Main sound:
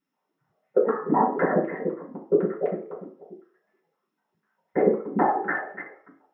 cough